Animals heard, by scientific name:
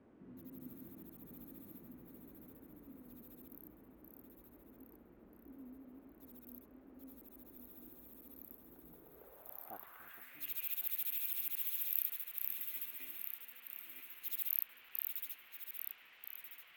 Platycleis affinis